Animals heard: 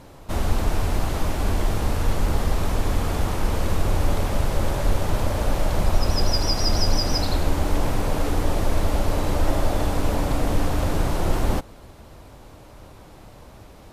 Black-capped Chickadee, Yellow-rumped Warbler